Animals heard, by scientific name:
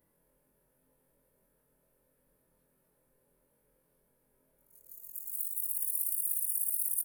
Pholidoptera littoralis